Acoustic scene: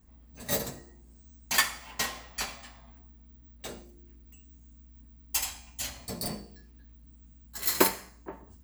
kitchen